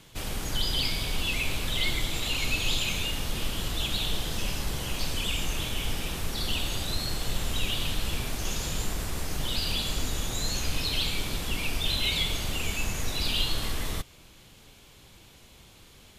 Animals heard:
American Crow, American Robin, Black-capped Chickadee, Black-throated Green Warbler, Red-eyed Vireo